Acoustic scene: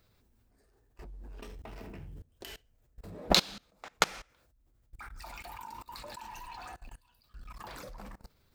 kitchen